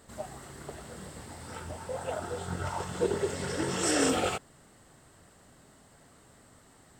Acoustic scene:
street